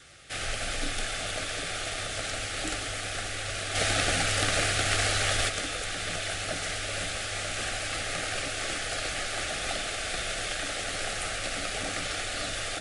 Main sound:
rain